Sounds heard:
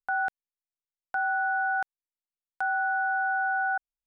telephone, alarm